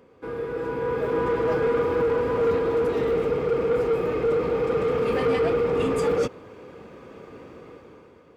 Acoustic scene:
subway